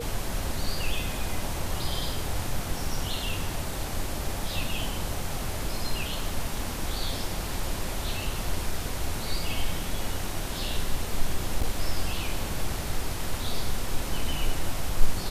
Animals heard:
Hermit Thrush, Red-eyed Vireo